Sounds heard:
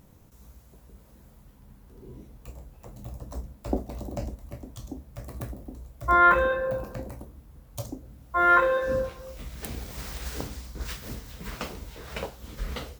footsteps, keyboard typing, phone ringing